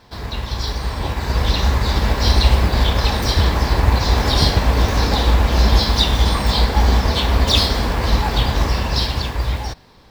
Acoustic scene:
park